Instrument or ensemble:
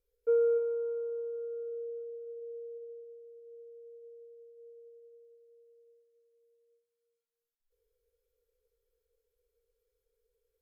hand chimes